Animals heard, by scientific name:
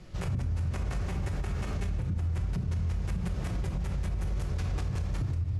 Kikihia muta